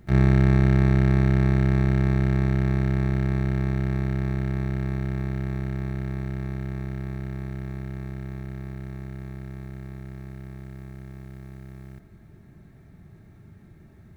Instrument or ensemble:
clavisynth